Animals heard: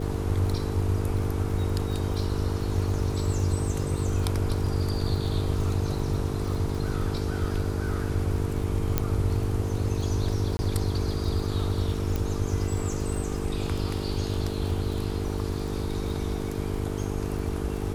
American Crow, American Goldfinch, Blackburnian Warbler, Downy Woodpecker, Red-winged Blackbird, White-breasted Nuthatch